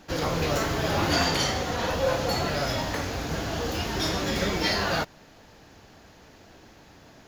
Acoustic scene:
crowded indoor